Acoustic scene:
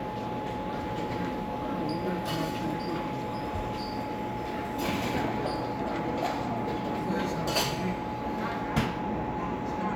cafe